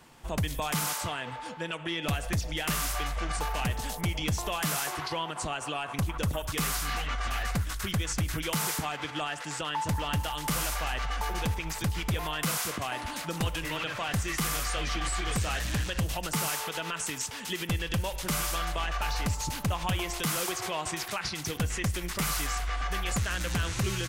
Dust to Dust Rap Example
I have all the rights to this track, the vocal is my best bud Treva and he's cool with you doing whatever you like with this clip, i uploaded it purely as an example of arcade rap.
clip, free, rap, hip-hop, hats, urban, download, club, kick, bass, arcade, compression, limiters, ride, perc, vocal, grit, fruity-loops, massive, drums, synth, snare, 2013